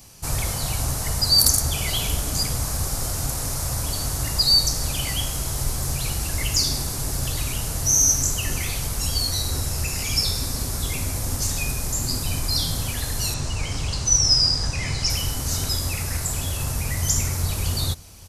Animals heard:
Gray Catbird, Red-eyed Vireo